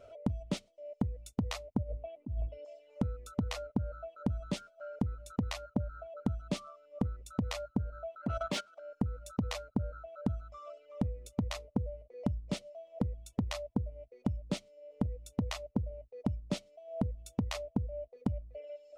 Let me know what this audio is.
This is a loopable sample that contains both rhythmic and a melody components. It is even possible to cut out some sub-loops from it, as there are distinct melody phrases.Made in Reason.
120bpm, drum, loop, loopable, melody, music, nice, rhythm, rhythmic